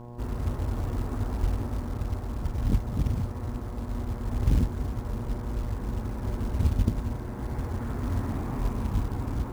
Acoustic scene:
street